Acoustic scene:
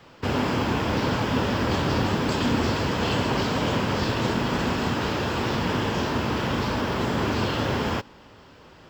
residential area